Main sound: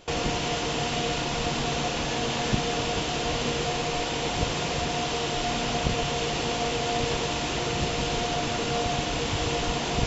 fan